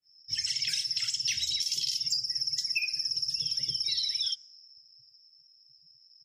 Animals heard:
Red-backed Scrub-Robin, White-browed Sparrow-Weaver